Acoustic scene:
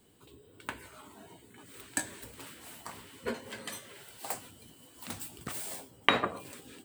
kitchen